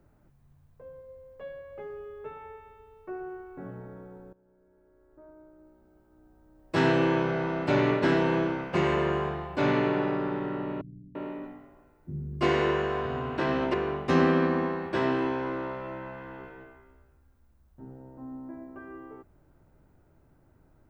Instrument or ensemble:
solo piano